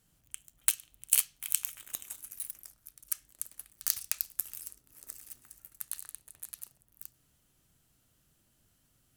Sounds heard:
crack, crackle